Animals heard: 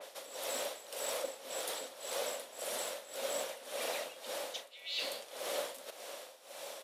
Fork-tailed Drongo